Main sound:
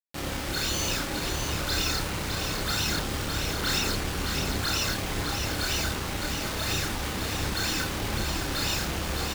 slide rail